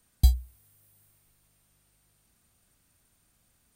Samples of the vintage Korg Mini Pops 45 drum machine. No processing applied here but a very gentle fft based noise reduction. After all, I figured background noise was part of the machine's sonic identity. No patterns here, since that would have taken forever, just the individual sounds. Some of them alone, some of them combined.
Recorded mono with a zoom H2N thru the machine's "amp" output.